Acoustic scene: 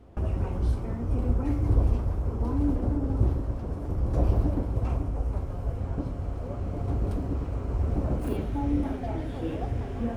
subway